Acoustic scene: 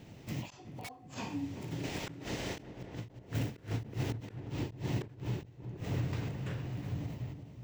elevator